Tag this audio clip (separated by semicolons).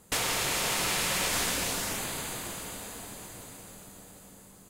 launch; missile; rocket